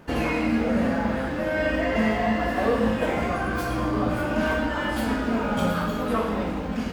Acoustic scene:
cafe